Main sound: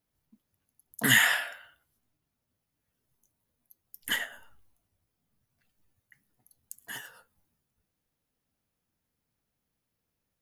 throat clearing